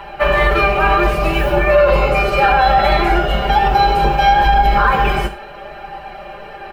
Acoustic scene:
car